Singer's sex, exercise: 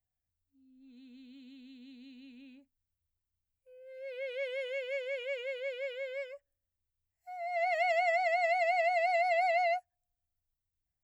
female, long tones